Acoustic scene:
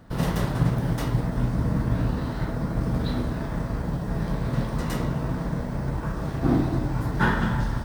elevator